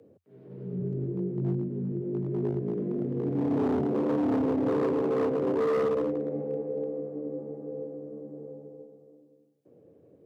Ghost Voice 2
Another ghost voice created from a standup bass sample session.
horror, eerie, halloween, haunted, ghost, voice